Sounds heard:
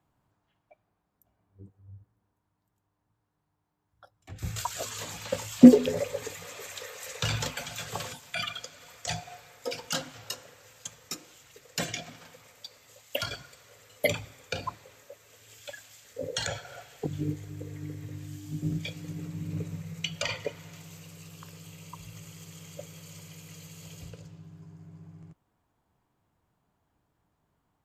cutlery dishes, microwave, running water